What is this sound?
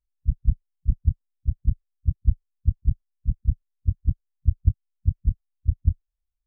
heartbeat-100bpm
A synthesised heartbeat created using MATLAB.